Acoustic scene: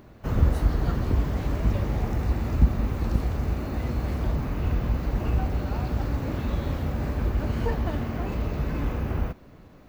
park